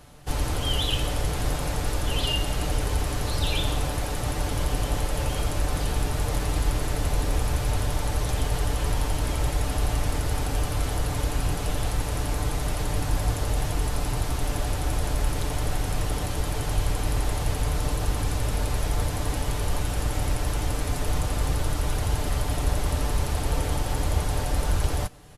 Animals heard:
Red-eyed Vireo